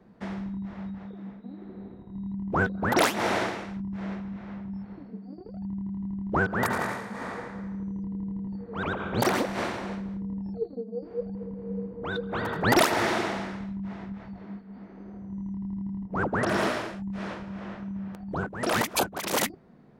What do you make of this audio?
starObject Resostan
Careless asteroid whispers in the dark (of space).